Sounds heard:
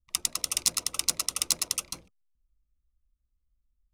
mechanisms, bicycle, vehicle